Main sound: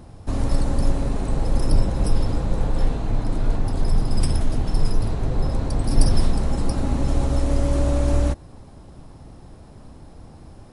bus